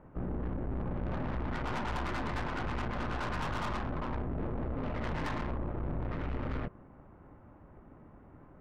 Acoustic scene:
restroom